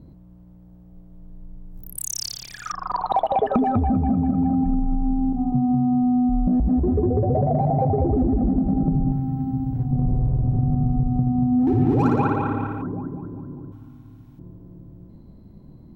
sound fx
sounds that were created during a mixing session. I cut out my favorite samples.
filter, echo, delay, sweep, effect